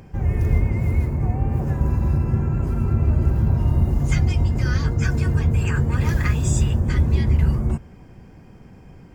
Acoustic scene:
car